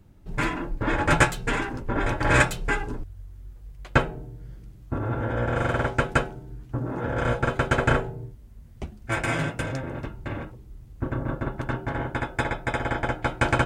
Metal bed spring recorded from below the bed with Neumann RSM191, decoded.
Neumann, RSM191, Spring, Metal, Bed